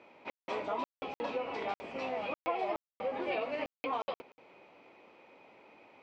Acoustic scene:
crowded indoor